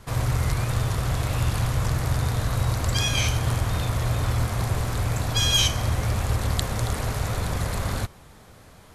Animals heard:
Blue Jay